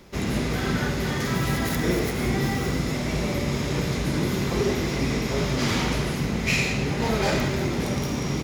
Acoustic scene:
cafe